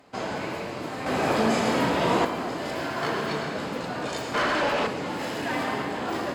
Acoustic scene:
restaurant